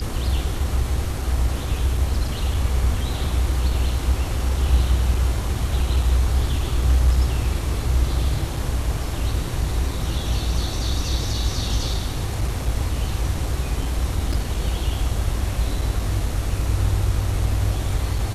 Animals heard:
Ovenbird, Red-eyed Vireo